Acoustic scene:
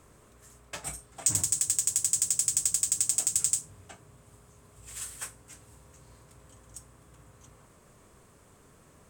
kitchen